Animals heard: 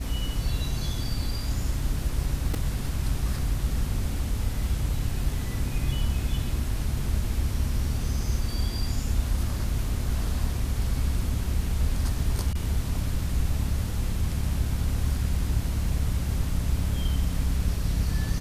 Black-throated Green Warbler, Hermit Thrush